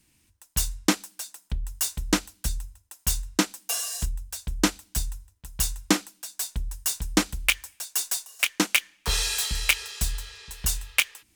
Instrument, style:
drum kit, rock